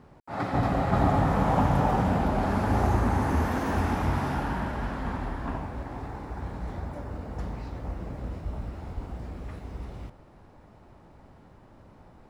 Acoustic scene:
residential area